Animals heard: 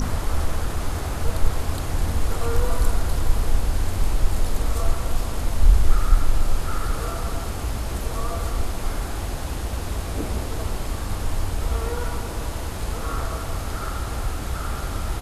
American Crow, Canada Goose